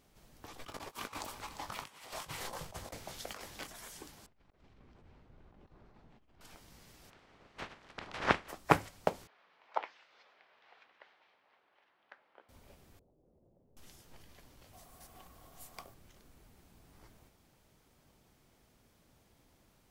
concrete 05d summershoes onoff
Putting summer shoes on/off on concrete. Recorded with a ZOOM H2 in a basement of a house, normalized with Audacity.
step, footsteps, steps